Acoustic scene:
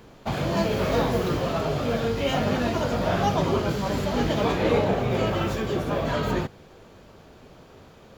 crowded indoor